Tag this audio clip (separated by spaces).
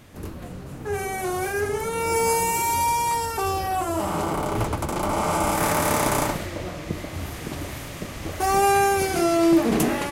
sonic-snap Escola-Basica-Gualtar